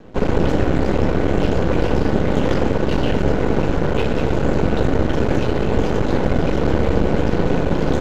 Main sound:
pump